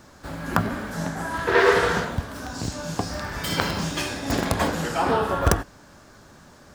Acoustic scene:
cafe